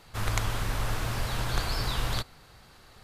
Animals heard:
Common Yellowthroat